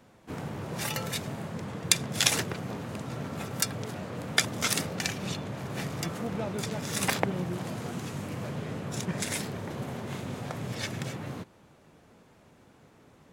Pelle-creusant terre(st)
Someone digging a hole recorded on DAT (Tascam DAP-1) with a Rode NT4 by G de Courtivron.
bulding, dig, site